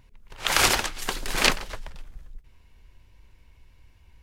Paper Throw Into Air; 3
Paper being thrown into the air.
fall, paper, throw